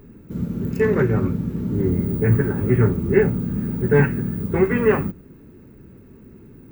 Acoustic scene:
car